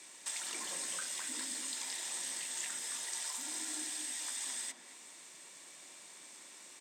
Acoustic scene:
restroom